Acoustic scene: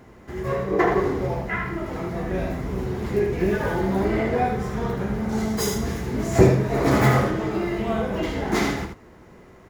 crowded indoor